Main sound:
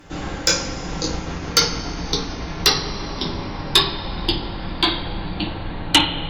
valve